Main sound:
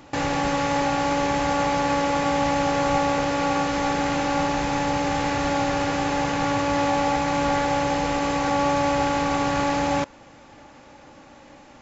fan